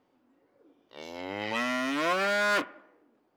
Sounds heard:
livestock and farm animals and working animals, animal